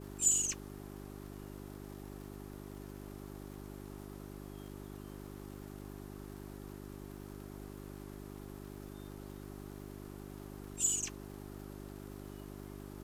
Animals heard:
American Robin, Hermit Thrush